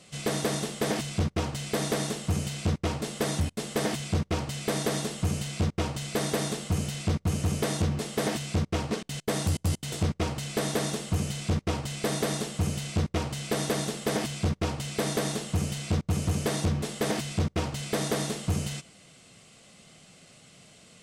variation of "apox-A" : vst slicex reconstuct sample" and soundforge 7 for edition